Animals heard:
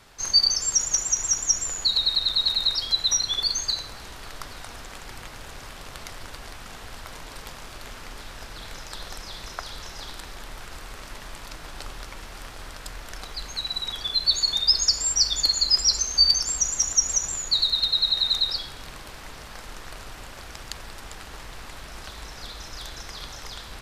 Ovenbird, Winter Wren